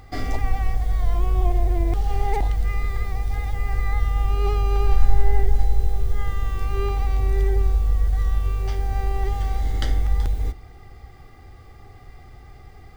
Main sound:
mosquito